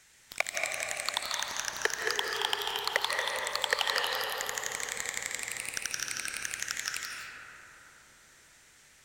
SCI-FI 5 (alien bug noise)
Noise Pattern that sounds like alien mouth or wierd bugs made by Korg electribe recorded on audacity.
noise, Sound-design, Machine, science, alien, lab, Synthetic, Space, Factory, Sci-Fi, Strange